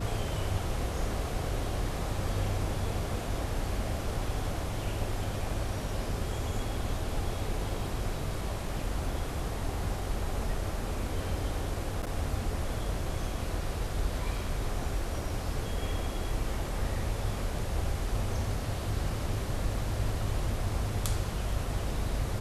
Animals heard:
Blue Jay, Song Sparrow